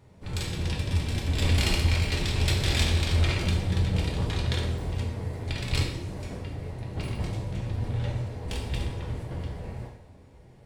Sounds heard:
vehicle